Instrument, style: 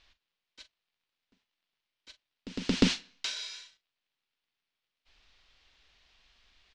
drum kit, country